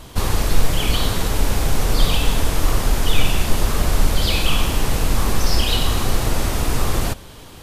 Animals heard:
Red-eyed Vireo